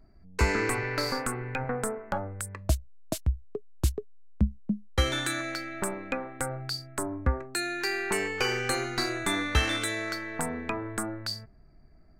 Biking The West Side [full tune]
This is a cute little beat I made for a podcast project for school.
This was created in Garageband v10.3.4, with beat machine, clav, synth bass, and glockenspiel software instruments.
Thanks!
105-bpm, beat, beat-machine, cheery, clav, cute, drum, drum-loop, glockenspiel, happy, lofi, loop, rhythm, small, sweet